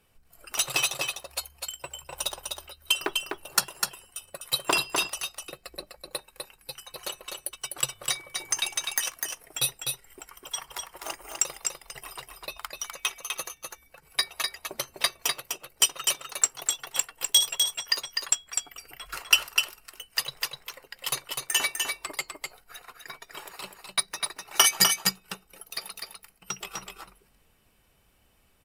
glass rattle
This sound was recorded as foley to replace sound of taking christmas decorations from box. There is bunch of glasses (and wineglass) in a carton which were shuffled gentle.
Recorded with NADY TCM-1050 mic plugged in Mbox Mini